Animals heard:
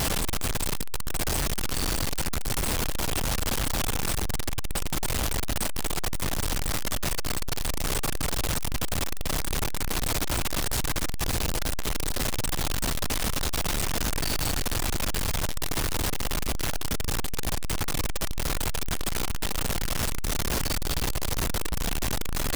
Black-throated Green Warbler, Unknown